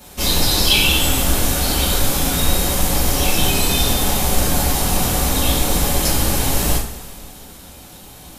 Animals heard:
Eastern Wood pewee, Red-eyed Vireo, Wood Thrush